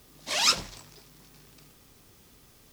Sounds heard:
zipper (clothing), domestic sounds and home sounds